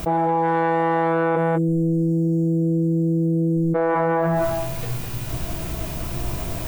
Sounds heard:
brass instrument, musical instrument, music